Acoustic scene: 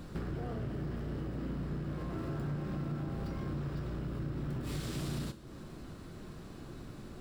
subway